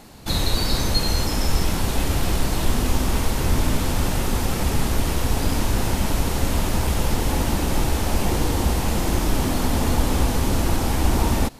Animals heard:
Winter Wren